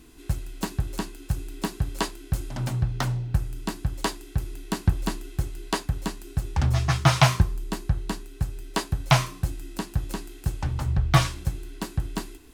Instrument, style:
drum kit, latin